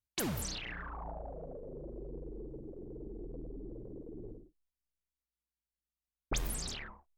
decelerate discharge
sound created for science fiction film. created with a minimoog.
blaster, fiction, gun, ray, sci-fi, science, technology